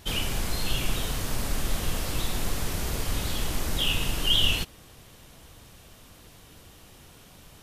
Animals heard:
Red-eyed Vireo, Scarlet Tanager